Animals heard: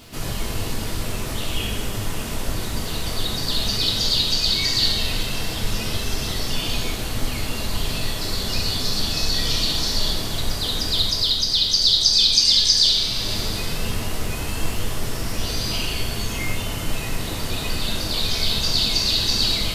American Robin, Black-throated Green Warbler, Ovenbird, Red-breasted Nuthatch, Red-eyed Vireo, Wood Thrush